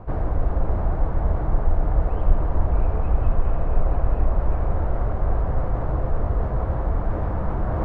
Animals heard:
unidentified bird